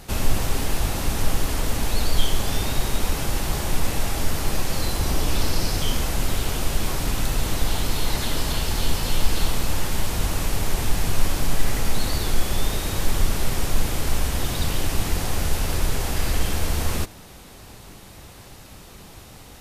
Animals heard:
Black-throated Blue Warbler, Eastern Wood pewee, Ovenbird, Red-eyed Vireo